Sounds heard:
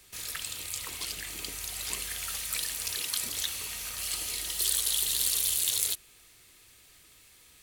sink (filling or washing), hands, domestic sounds and home sounds